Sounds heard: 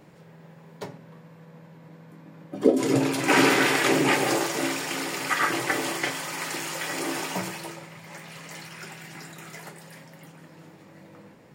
footsteps, microwave, toilet flushing